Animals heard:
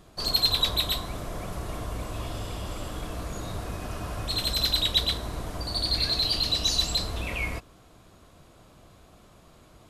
Gray Catbird, Red-winged Blackbird